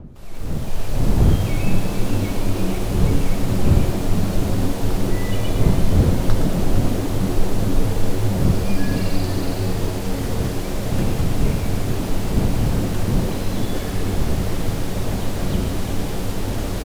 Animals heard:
American Robin, Pine Warbler, Wood Thrush